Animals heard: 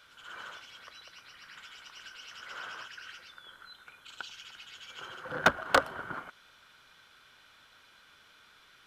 Apapane, Red-billed Leiothrix